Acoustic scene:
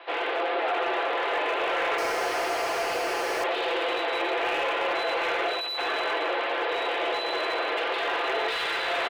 subway station